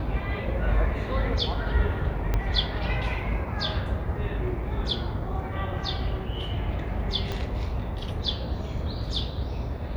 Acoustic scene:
residential area